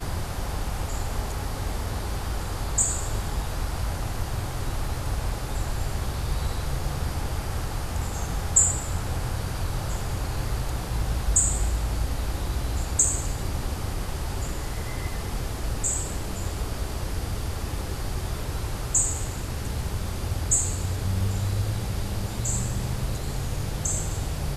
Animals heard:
unidentified bird